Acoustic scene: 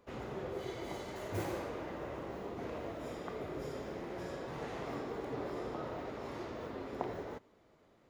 restaurant